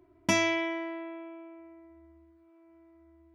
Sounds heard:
acoustic guitar, guitar, plucked string instrument, musical instrument, music